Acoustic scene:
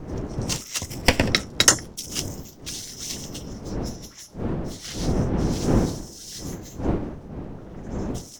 kitchen